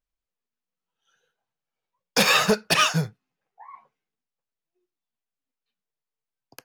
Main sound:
cough